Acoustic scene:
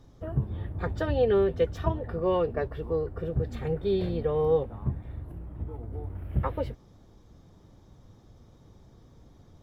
car